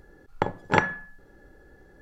putting a ceramics saucer on a wooden table
kitchen, saucer, table